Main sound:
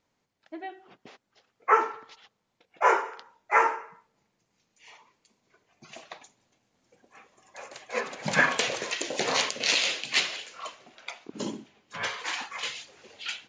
dog bark